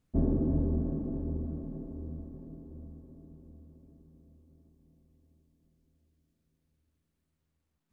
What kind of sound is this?
scary background 3
anxious, atmos, background-sound, bogey, creepy, drama, dramatic, ghost, Gothic, haunted, hell, horror, macabre, nightmare, phantom, scary, sinister, spooky, suspense, terrifying, terror, thrill, weird